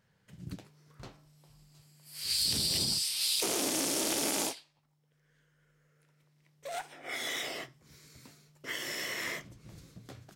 Inflating a balloon, and then letting the air out several times. It sometimes sounds like a whoopee cushion.
Recorded with a Canon GL-2 internal microphone.
balloon, unprocessed, toys, inflatable, inflate, toy, request